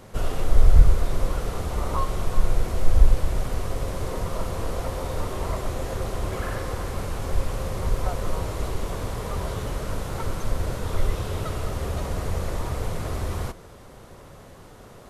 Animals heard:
Canada Goose, Red-bellied Woodpecker